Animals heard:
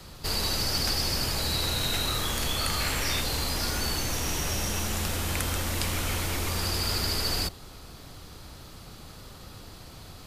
American Crow, American Robin, Dark-eyed Junco, Red-breasted Nuthatch, Winter Wren